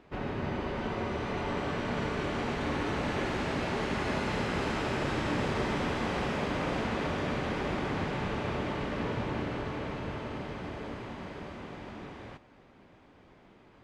A dystophic scenario, camera pans over a destroyed city. Corpses and shrapnel litters the streets etc... Created with SampleTank XL and the Cinematic Collection.